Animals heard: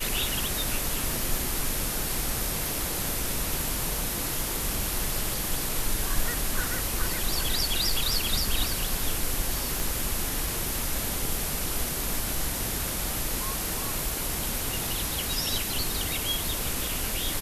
Erckel's Francolin, Hawaii Amakihi, House Finch